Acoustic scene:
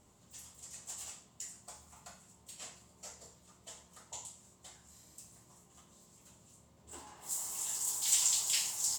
restroom